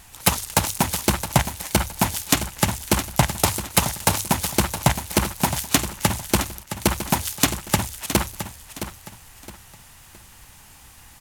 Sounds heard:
run